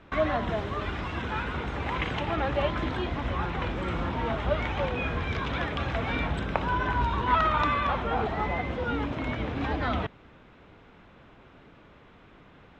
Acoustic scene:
park